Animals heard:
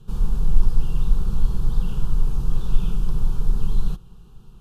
Red-eyed Vireo